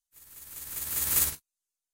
A Sci-Fi sound effect. Perfect for app games and film design.Sony PCM-M10 recorder, Sonar X1 software.